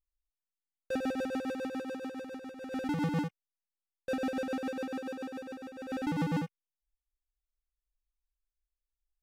Reeses Puffs
This was made using BeepBox, a free website where u can make sounds! You should check it out.
01010011 01110000 01110101 01100100 01100100 01111001 01010000 01101111 01110100 01100001 01110100 01101111 0001010 0001010